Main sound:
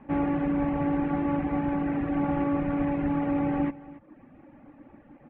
fan